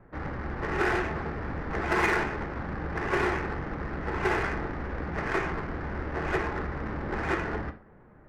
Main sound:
slide rail